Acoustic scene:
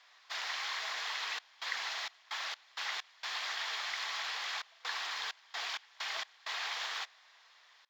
park